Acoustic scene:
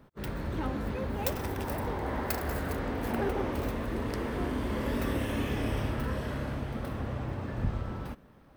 street